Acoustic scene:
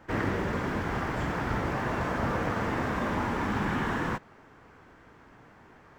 street